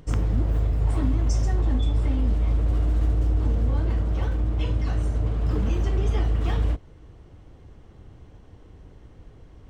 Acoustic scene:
bus